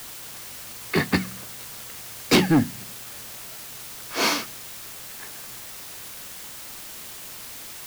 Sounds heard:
cough, respiratory sounds